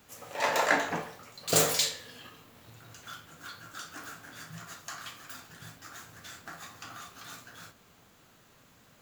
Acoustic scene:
restroom